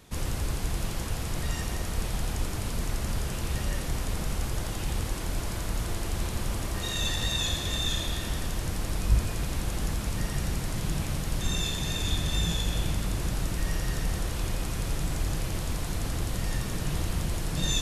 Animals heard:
Blue Jay